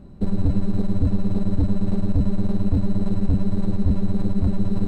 A pulsating hum, filtered? loud but soft at the same time
tense atmosphere, repeating, monotone
Mother 32 filtered with modulation
This sound is part of the Intercosmic Textures pack
Sounds and profile created and managed by Anon
Atonal, Pulsating, Noise, Drone, Synthetic, Hum, Rhythmic